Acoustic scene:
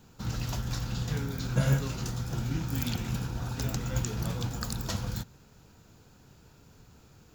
crowded indoor